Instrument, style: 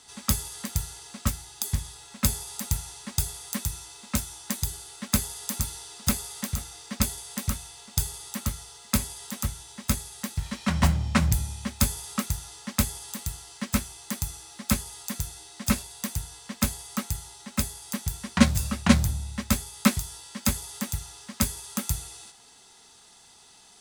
drum kit, rock